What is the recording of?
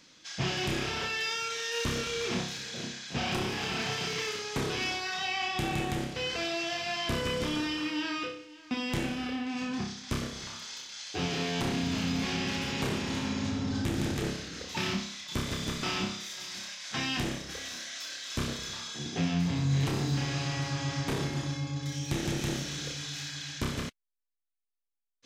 Improvisation with electric guitar and electronics based on the rondeña flamenca
electric, electronics, flamenco, guitar